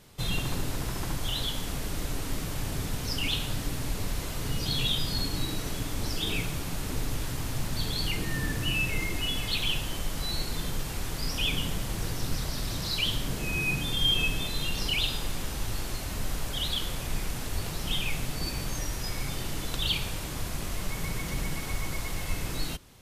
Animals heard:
Chestnut-sided Warbler, Hermit Thrush, Pileated Woodpecker, Red-eyed Vireo